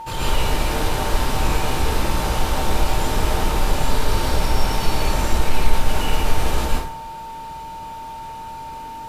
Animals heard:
Black-throated Green Warbler, Red-eyed Vireo